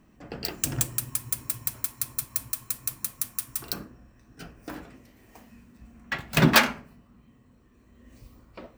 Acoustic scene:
kitchen